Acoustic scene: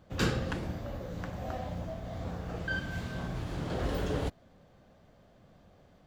elevator